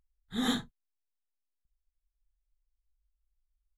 Suspiro Preocupacion
concern human sigh
concern, human, sigh